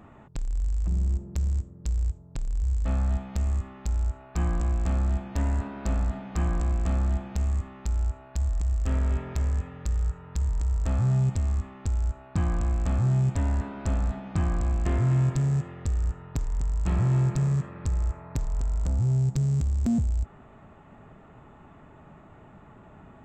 The Pact Full Version
dramatic and minimalist theme with psychadelic salsa piano and some kind of sub dub bass
You can use the full version, just a piece of it or mix it up with 8 bar loopable chunks.
video, bass, retro, salsa, sub, music, loop, pact, dub, game, piano, drama, synth, circus, electro, promise, danger, psychadelic, theme, phantom, loopable, dramatic